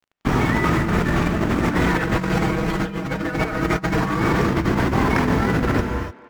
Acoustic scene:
street